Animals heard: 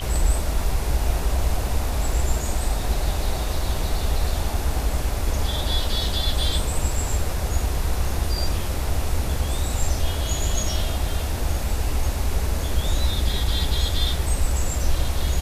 Black-capped Chickadee, Ovenbird, Yellow-bellied Flycatcher